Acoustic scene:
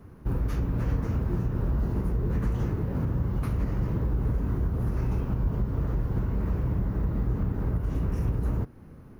subway station